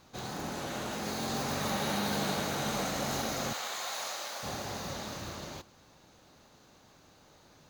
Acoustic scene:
residential area